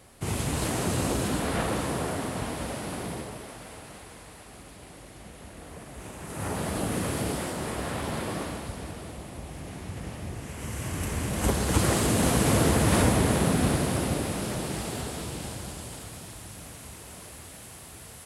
Sea shore at night-BRV
Waves at night at shoreline at Santa Clara beach, Panama - Olas en la noche en la costa de Playa Santa Clara, Panama
Beach, Olas, Playa